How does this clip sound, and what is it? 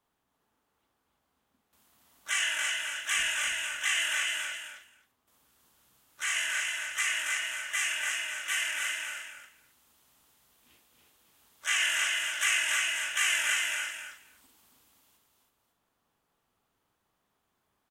crow rington 16b
rington, crowing, crow